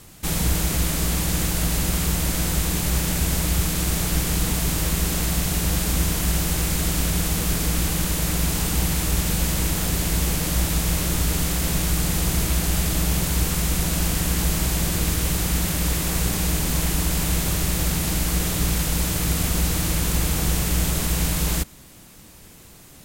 cassette tape hiss and ground hum white noise static full level +switch on, off
switch, ground, white, static, off, tape, hiss, noise, cassette, full, level, hum